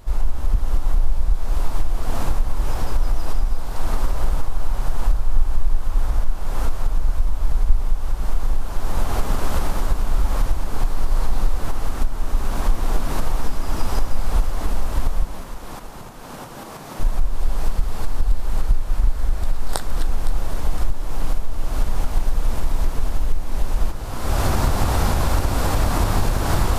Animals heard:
Yellow-rumped Warbler